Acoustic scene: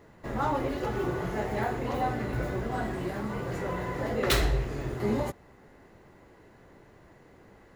cafe